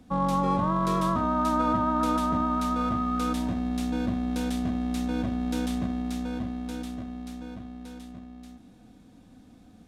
13OCT2019 ModBox Sample Recording
This recording is an organization of various loops created using ModBox.
The original ModBox project can be accessed and freely edited here:
(visible link has been shortened for ease of use, click the link to access the project)
chiptune, beatbox, retro, sample, 8bit, digital, loop, modbox, synth, melody